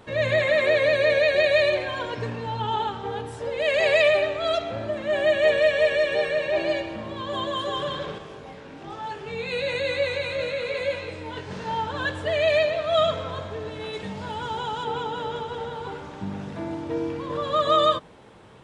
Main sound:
piano